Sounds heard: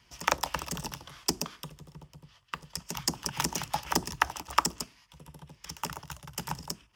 keyboard typing